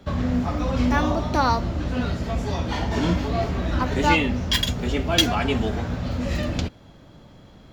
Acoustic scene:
restaurant